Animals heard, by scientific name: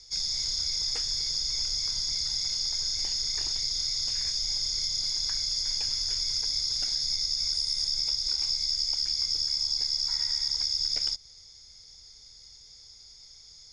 Boana albopunctata